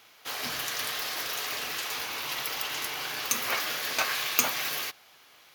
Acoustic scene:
kitchen